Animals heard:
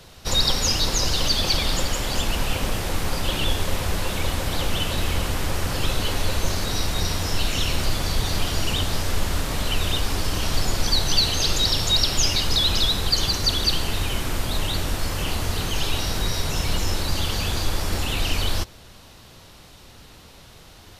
Indigo Bunting, Red-eyed Vireo